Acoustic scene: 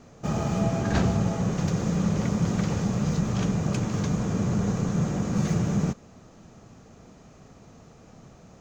subway